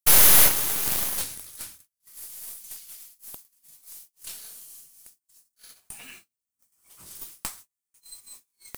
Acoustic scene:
subway